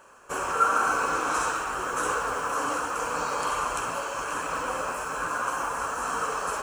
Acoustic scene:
subway station